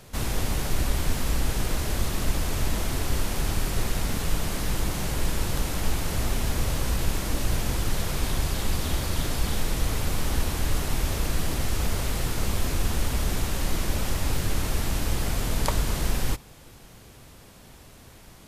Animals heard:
Ovenbird